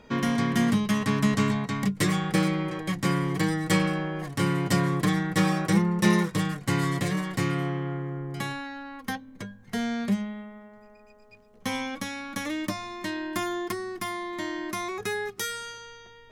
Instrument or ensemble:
acoustic guitar